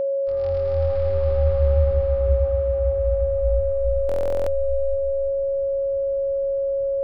Obscure SFX - Hit #1
Hit, Sine, Poatao, SFX, Bass, 1, Obscure